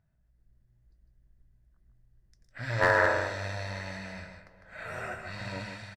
26-angry fox
angry fox sound
angry, anger, fox